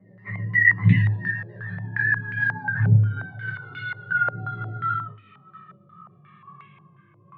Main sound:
mosquito